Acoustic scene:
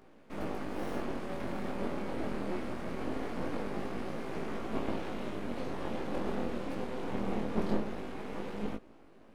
subway